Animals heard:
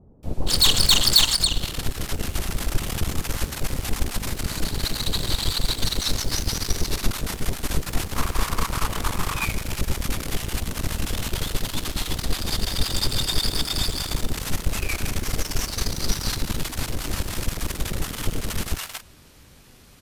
Chestnut-sided Warbler, Ovenbird, Pine Warbler, Tufted Titmouse